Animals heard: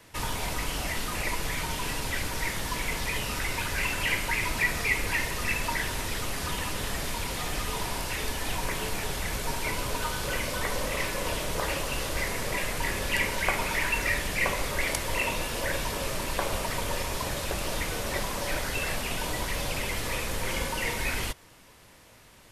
Yellow-whiskered Greenbul